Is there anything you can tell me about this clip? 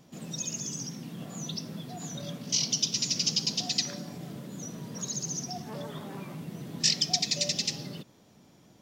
call of warbler, with cuckoo and other birds in BG. Sennheiser ME62 > iRiver H120 / una curruca y otros pajaros al fondo